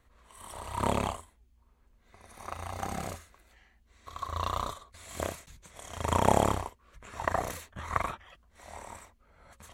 Velociraptor Snarls
velociraptor, snarl